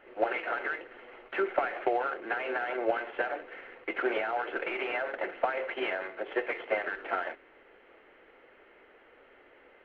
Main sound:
beep or bleep